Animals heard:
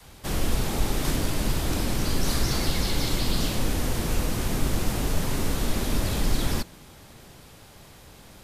Northern Waterthrush, Ovenbird